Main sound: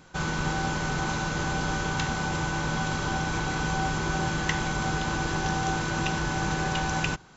pump